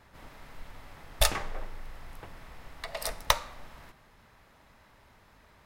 Jack cable plug-in
This is a sound of a cable jack being connected and disconnected from an input at MTG (UPF). MTG is a research group specialised in audio signal processing, music information retrieval, music interfaces, and computational musicology.
cable, input, jack, mtg, plug-in, upf